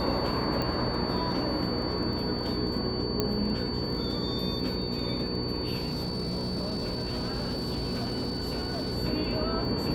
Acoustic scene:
street